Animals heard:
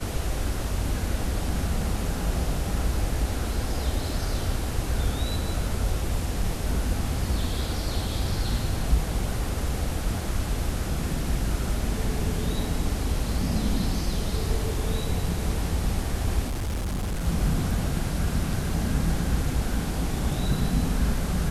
American Crow, Common Yellowthroat, Eastern Wood-Pewee